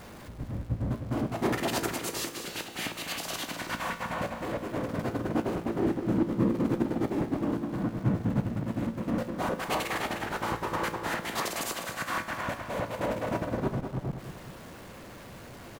psy glitch noise
Flanger with fast delayed white noise and modulated cut off. 145 bpm
glitch, goa, lead, noise, psy, psychedelic, trance, white